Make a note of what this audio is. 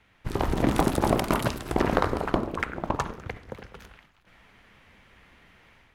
Bricks/Stones/Rocks/Gravel Falling
Rocks, bricks, stones falling, rolling.
Simple mix with minimal cleanup of:
rocks__adamgryu__336023
rockfall2a__alancat__389303
falling-rock__spookymodem__202098
Variations:
break, breaking, brick, bricks, crush, crushing, dirt, dirty, drop, dropping, fall, falling, gravel, noise, noisy, rock, rocks, scatter, scattering, stone, stones